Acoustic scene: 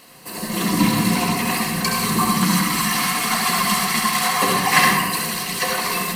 kitchen